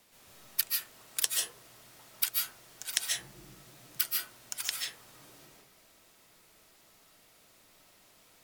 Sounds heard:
scissors, domestic sounds and home sounds